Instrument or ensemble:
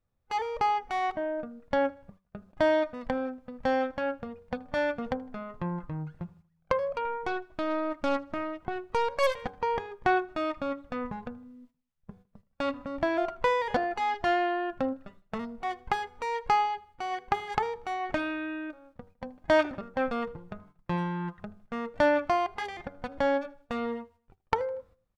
acoustic guitar